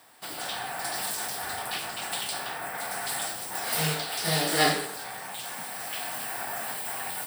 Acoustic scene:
restroom